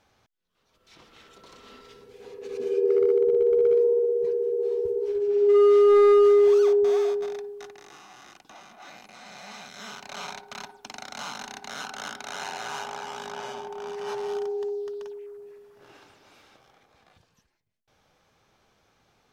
granulated plastic rub
unicel frotado con cable generando feedback, tiene un feedback más grave - medioso y un grano de unicel un poco más separado